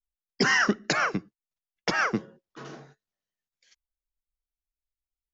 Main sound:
cough